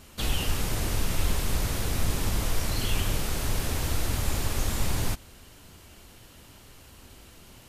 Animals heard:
Red-eyed Vireo